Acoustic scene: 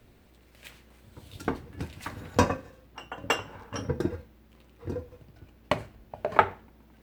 kitchen